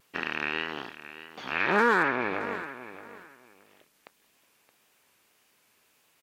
I have three cats, one of which is a small 16 years old lady. The Norwegian Forest cat weighs four times more, and he is not afraid of the small female, with one exception; when she got a bad day and explodes for nothing, you'd better not getting too close!